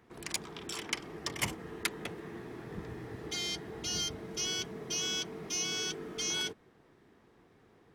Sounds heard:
coin (dropping), alarm, domestic sounds and home sounds